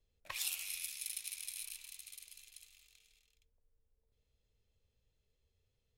Little spring toy car 1
I took my little boy's toy car to the studio. So useful.
toy, wheel, car, spring, plastic